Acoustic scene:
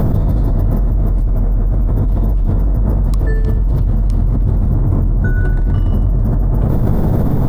car